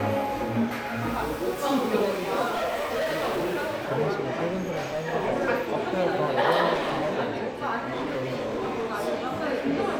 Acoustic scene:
crowded indoor